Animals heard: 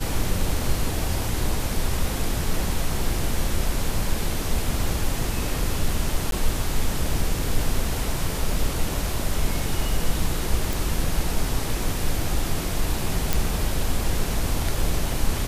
Hermit Thrush